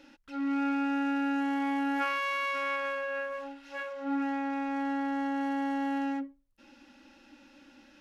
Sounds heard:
wind instrument and woodwind instrument, musical instrument, music